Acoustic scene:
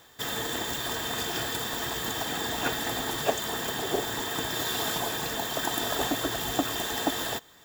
kitchen